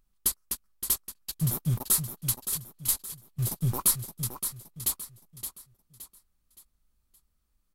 Beatbox 01 Loop 07a Complex@120bpm
Beatboxing recorded with a cheap webmic in Ableton Live and edited with Audacity.
The webmic was so noisy and was picking up he sounds from the laptop fan that I decided to use a noise gate.
A fairly complex beatbox rhythm.
I personally prefer the shorter version.
You will notice that there is a point where the noise gate opened ahead of the beat and some noise passes through. I think that actually adds character to the beat. Of course, you can remove that out with a sound editor, if you don't like it.